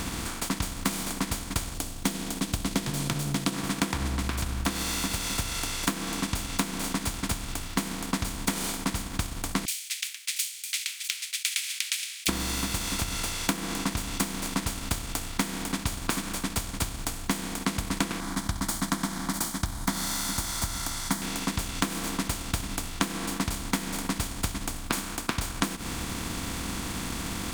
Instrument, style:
drum kit, middleeastern